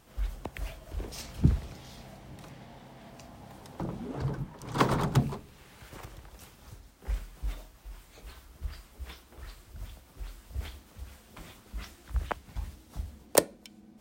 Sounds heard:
footsteps, light switch, window open close